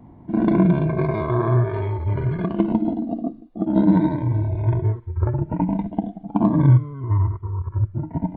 Dragon Inc. Scream 3/14
Scary, Dragon, Scream, Voice